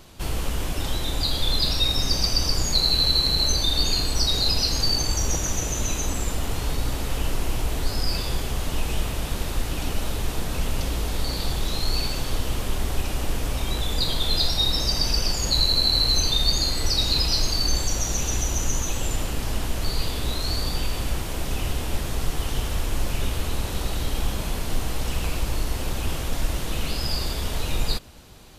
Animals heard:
Eastern Wood pewee, Hermit Thrush, Winter Wren